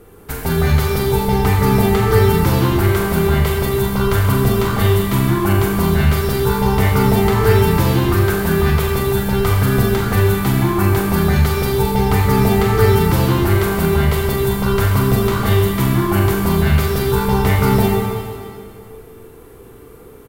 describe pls
reggae sample
reggae sound made whit magix music maker
reggae, magix, maker